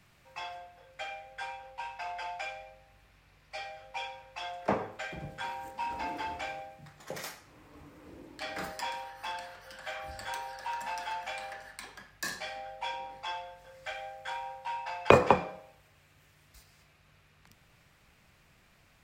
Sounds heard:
cutlery dishes, phone ringing, wardrobe drawer open close